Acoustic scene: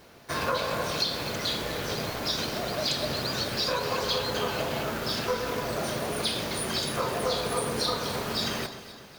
park